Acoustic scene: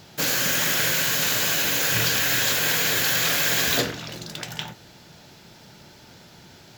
restroom